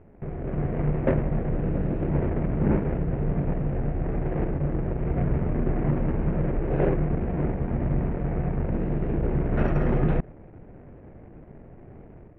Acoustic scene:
elevator